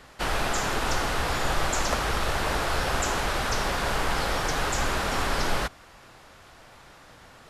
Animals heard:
Yellow Warbler